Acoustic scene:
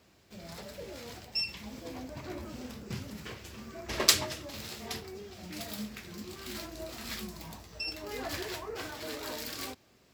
crowded indoor